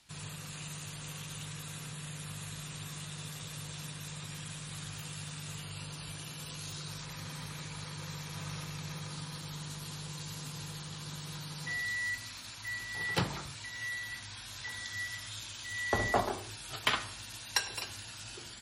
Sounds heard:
running water